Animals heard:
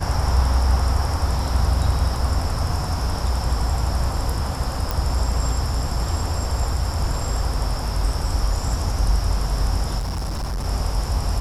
Cedar Waxwing